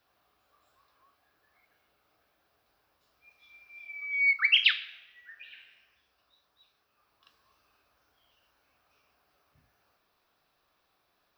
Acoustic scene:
park